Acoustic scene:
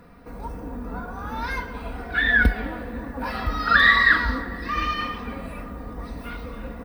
park